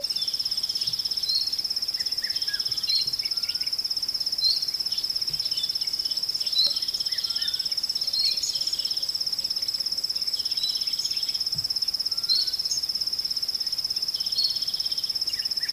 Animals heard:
Vitelline Masked-Weaver